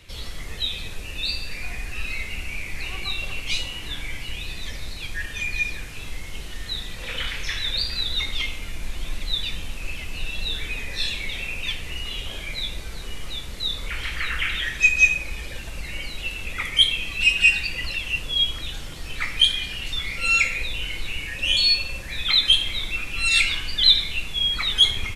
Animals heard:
Hawaii Amakihi, Iiwi, Omao, Red-billed Leiothrix